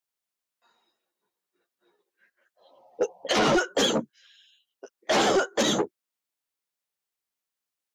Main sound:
cough